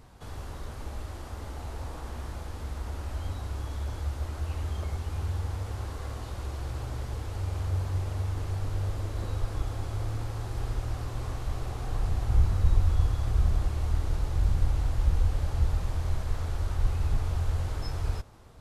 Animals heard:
Black-capped Chickadee, Song Sparrow